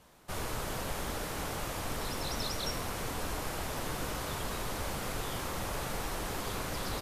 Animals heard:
MacGillivray's Warbler